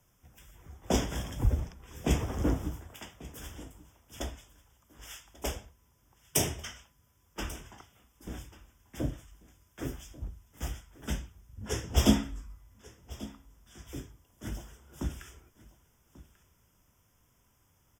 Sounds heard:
footsteps, light switch, window open close